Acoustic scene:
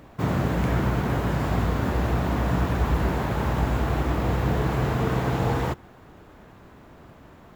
residential area